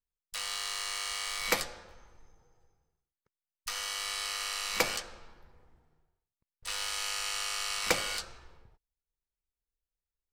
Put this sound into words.
Sound of door buzzer, long with opening the door